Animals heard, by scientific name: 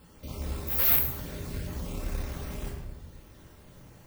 Poecilimon sanctipauli